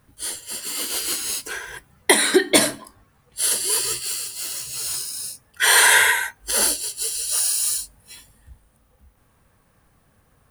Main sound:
sniff